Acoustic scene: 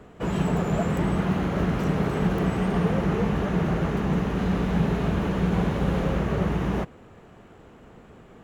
subway station